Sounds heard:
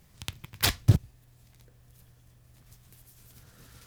tearing